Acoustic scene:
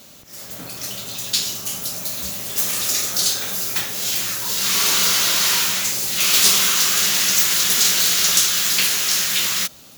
restroom